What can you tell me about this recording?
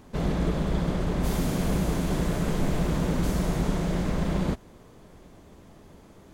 A sound of a bus passing by at the busstation.